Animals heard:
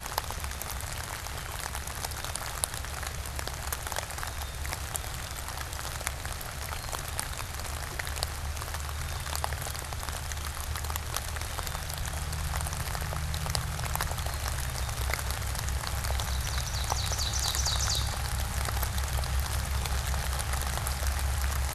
Ovenbird